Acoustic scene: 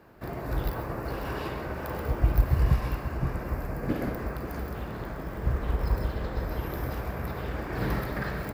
residential area